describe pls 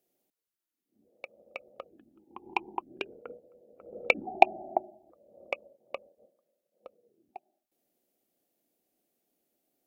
Alien Voice Crack
A little alien-speech effect we composed in Serum.